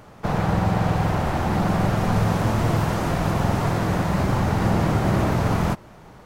Krekels, sprinkhanen en grasmaaier Lichterveldestraat
Crickets and grasshoppers making noise with a tractor lawnmower entering the soundscape after a while. Nice contrast between these two elements. Notice how the cricket stops because the temperature dropped and the grasshoppers continue, like sonars.
This recording was made with a Sanken CS3-e shotgun mic on a Roland R-26 in the afternoon of 14th of July 2014 in Desteldonk (Ghent). Editing was done in Reaper. No compression has been applied.